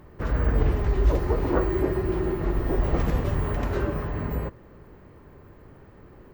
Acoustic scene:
bus